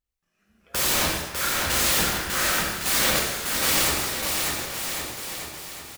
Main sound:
cough